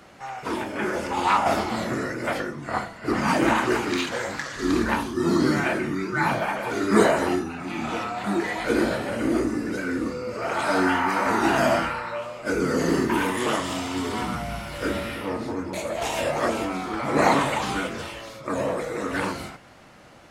Zombie Group 8A
Multiple people pretending to be zombies, uneffected.